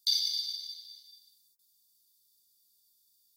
Metal hit
This is sound of something impacting metallic subject. Can use in games and other stuff. Made it in FL studios.